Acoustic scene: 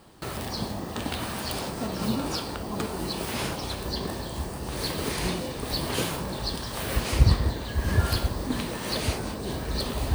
park